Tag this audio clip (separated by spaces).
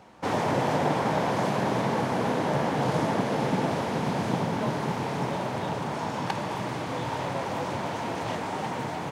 czech europe july prague square